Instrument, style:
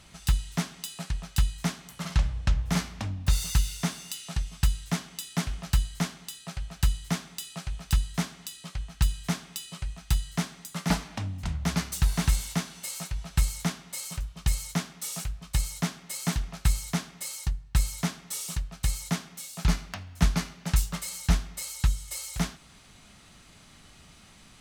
drum kit, jazz